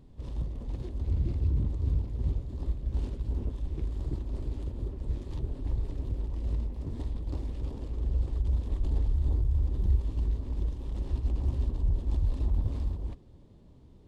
Underground Noise
This is a sound effect made for our radio show that I wanted to share. I wanted to replicate what I imagined it would sound like to be traveling through the earth. In the story, the character is drifting through bedrock as a ghost, but it could also be the sound of a machine boring through a tunnel. We made it with a yogurt can, some pebbles, a few doritos, and then manipulated it with effects. Recorded on my iPad.
rocks, stone, underground, ambient, dirt, earth, noise, sound-effect, bedrock